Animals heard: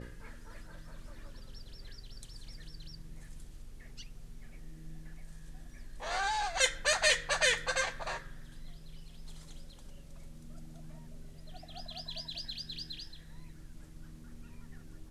Erckel's Francolin, Hawaii Amakihi